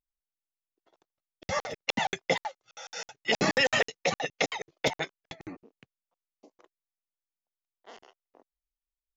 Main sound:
cough